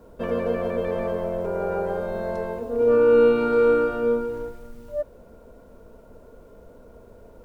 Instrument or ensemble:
wind octet